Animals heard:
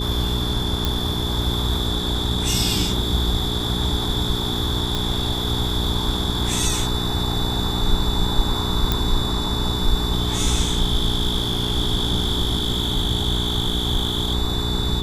Gray Catbird